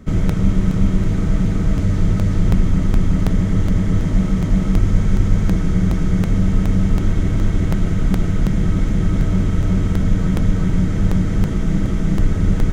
This recording, is the sound of a thermo tech mk II oil fueled waterheater, heating up water.
Recorded with a TSM PR1 portable digital recorder, with external stereo microphones. Edited in Audacity.
waterheater, water, shell, oilfueled, heat